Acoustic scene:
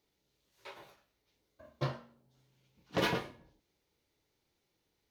kitchen